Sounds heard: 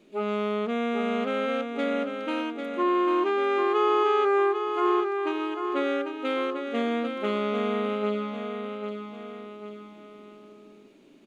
wind instrument and woodwind instrument, musical instrument, music